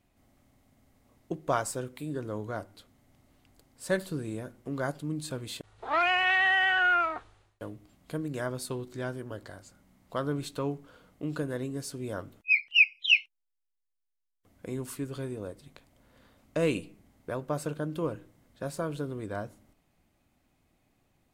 21 Renato Mendes Mod 4 exer 4
work, music